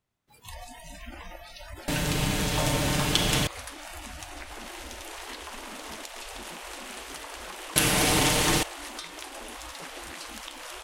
Afternoon thunderstorm in Rio Rancho, New Mexico. Rain, thunderclaps, and ambient noises (birds chirping, cars driving by, dogs barking) audible. Recorded using: Sony MZ-R700 MiniDisc Recorder, Sony ECM-MS907 Electret Condenser.
new-mexico, field-recording, rain, thunderstorm, thunder, ambient